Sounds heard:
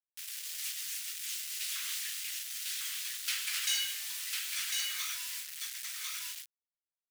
cutlery dishes, phone ringing, running water, vacuum cleaner